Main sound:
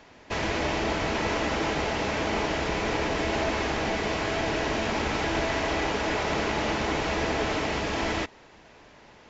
fan